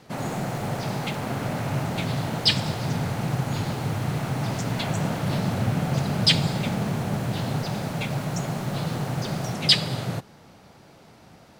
20101209.04.palm.orchard
Quiet ambiance with birds calling and ocean noise in far background. Recorded inside the palm orchard at San Pedro (Todos Santos, Baja California S, Mexico). Soundman OKM mics, Olympus Ls10 recorder
beach, nature, field-recording